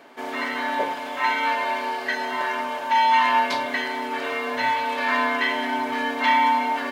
I recorded this sound on my sony handycam outside a nearby church in salzwedel, Germany.this is my first upload on this site.